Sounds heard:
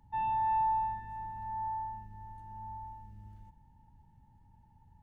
piano, keyboard (musical), musical instrument, music